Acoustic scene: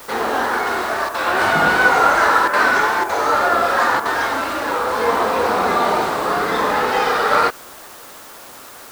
crowded indoor